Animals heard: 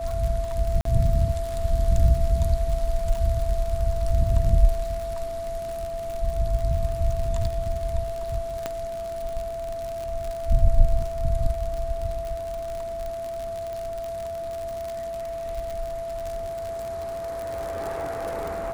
Canada Goose, Mallard